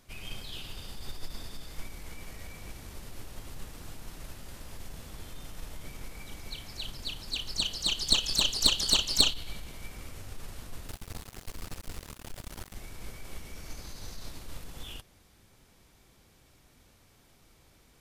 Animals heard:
American Robin, Chestnut-sided Warbler, Ovenbird, Pine Warbler, Scarlet Tanager, Tufted Titmouse